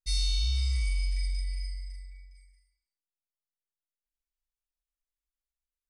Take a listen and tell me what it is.
A curious yet unnerving sounding hit intended to startle audiences.